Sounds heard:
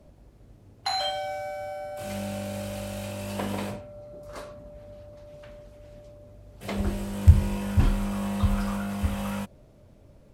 bell ringing, coffee machine